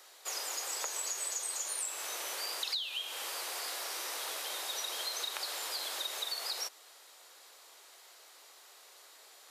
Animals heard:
Black-throated Blue Warbler, Black-throated Green Warbler, Blackburnian Warbler, Blue-headed Vireo, Winter Wren